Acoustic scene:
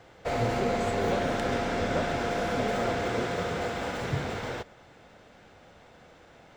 subway